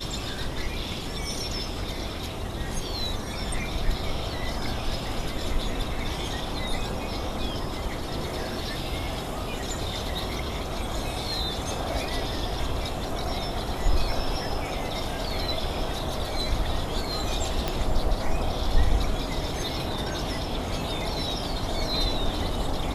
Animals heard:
unidentified bird